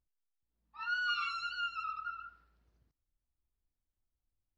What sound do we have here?
Creepy sound 1* , by FURRY
This sound was created when washing the window :D
Creepy, Horror, Psycho, Scary